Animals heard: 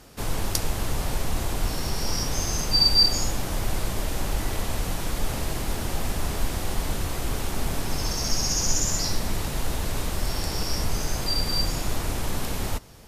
Black-throated Green Warbler, Northern Parula